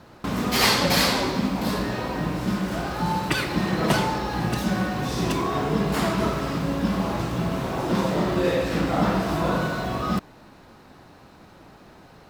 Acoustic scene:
cafe